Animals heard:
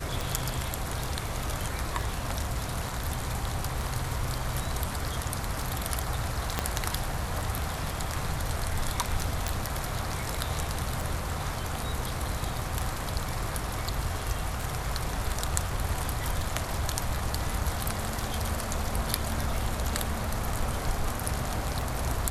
Common Grackle, Red-winged Blackbird